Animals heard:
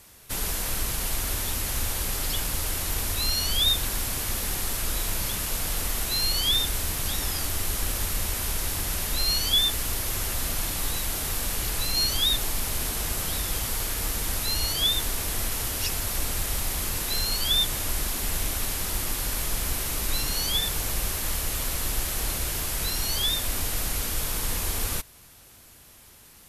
Hawaii Amakihi